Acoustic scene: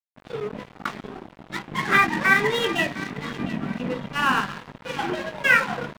residential area